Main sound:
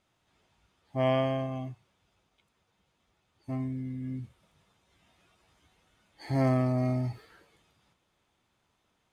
sigh